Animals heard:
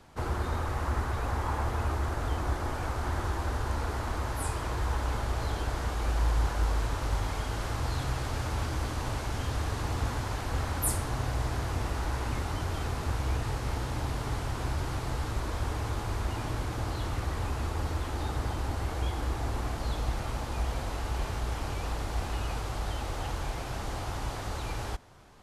American Robin